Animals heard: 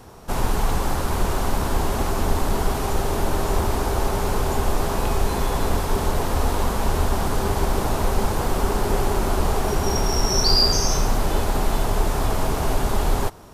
Black-throated Green Warbler, Hermit Thrush, Red-breasted Nuthatch